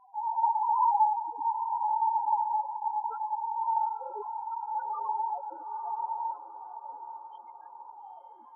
Metro Underground Tube Warsaw PL
Tube, Metro, Subway in Warsaw Poland
subway, tube, underground